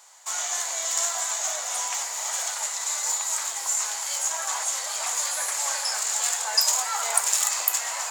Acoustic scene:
crowded indoor